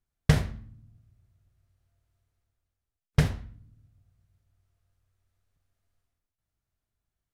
Kick - Gretsch Cat Maple 22 - 2x
Kick drum. 2 different hits.
gretsch, kick, drums